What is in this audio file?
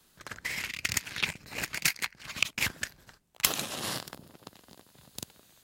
match light 1
a match liting sound
birn, flame, match